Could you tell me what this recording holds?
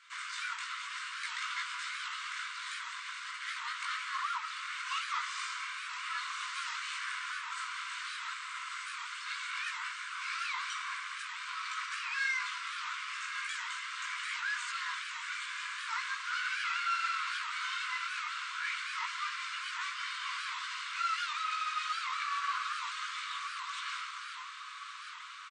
City Playground (Boxhagenerplatz, Berlin)
children, school-yard, germany, spielplatz